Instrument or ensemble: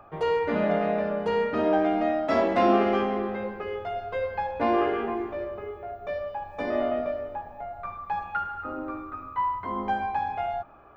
solo piano